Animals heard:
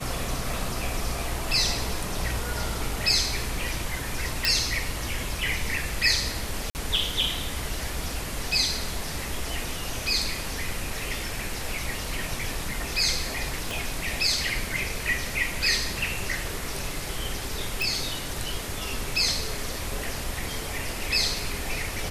Gray-throated Barbet, Yellow-whiskered Greenbul